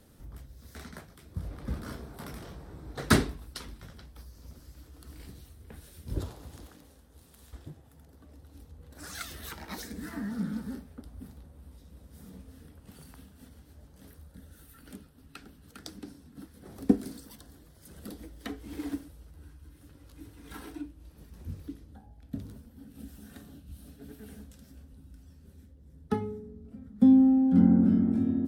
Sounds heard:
wardrobe drawer open close